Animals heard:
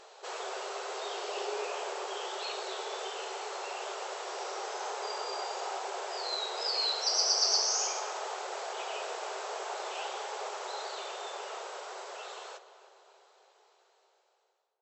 Black-throated Blue Warbler, Black-throated Green Warbler, Eastern Wood pewee, Red-eyed Vireo, Scarlet Tanager